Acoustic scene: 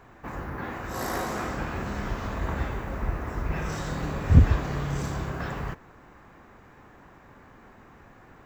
residential area